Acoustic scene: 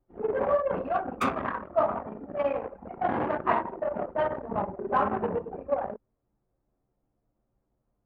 restaurant